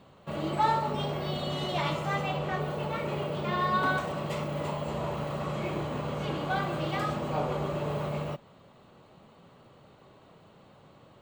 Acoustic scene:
cafe